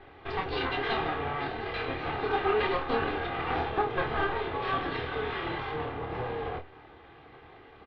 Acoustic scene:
restaurant